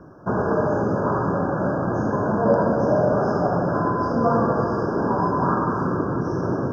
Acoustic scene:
subway station